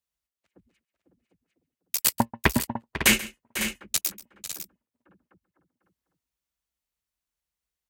Massive Loop -50
An weird experimental loop with a minimal and minimal touch created with Massive within Reaktor from Native Instruments. Mastered with several plugins within Wavelab.
experimental, loop, minimal, drumloop, 120bpm